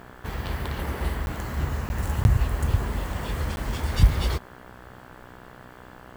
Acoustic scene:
residential area